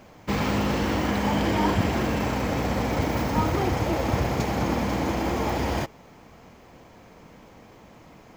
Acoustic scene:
street